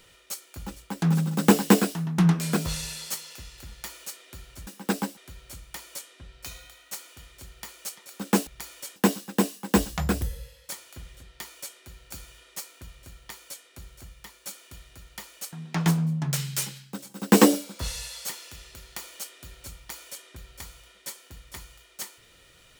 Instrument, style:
drum kit, latin